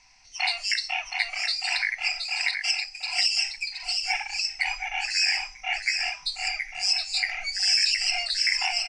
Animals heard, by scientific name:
Boana raniceps, Dendropsophus minutus, Dendropsophus nanus, Pithecopus azureus